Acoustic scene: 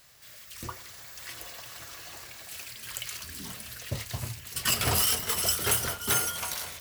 kitchen